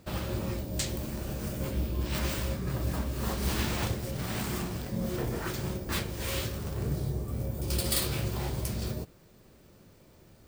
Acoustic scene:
elevator